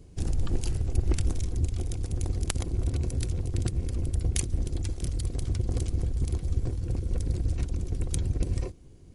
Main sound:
fire